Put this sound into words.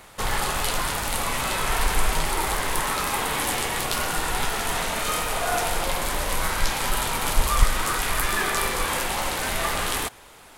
Amb - Pluja i nens
This is a recording of a rainy day, and a lot of children shouting at the distance.
child, rain, shouts, storm